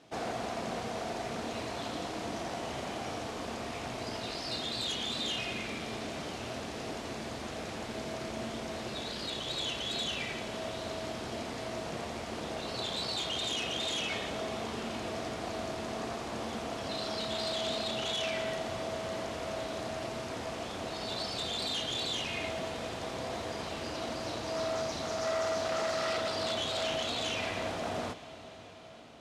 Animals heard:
Ovenbird, Veery